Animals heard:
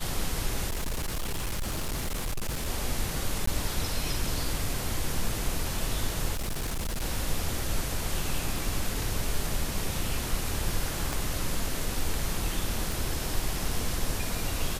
Yellow-rumped Warbler